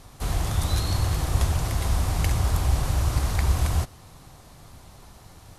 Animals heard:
Eastern Wood-Pewee